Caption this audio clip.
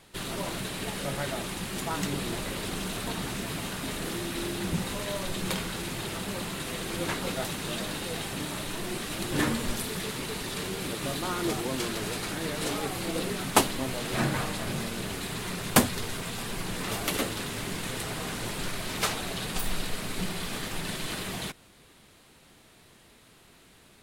Chinatown Fish Market (RT)
Inside a fish market in Chinatown New York City
people, new-york, tone, market, city, store